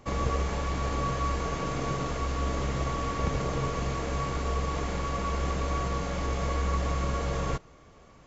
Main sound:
fan